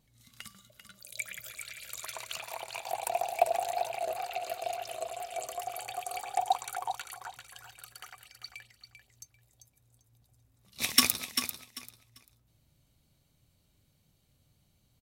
Continuous pour into empty glass, ice hitting metal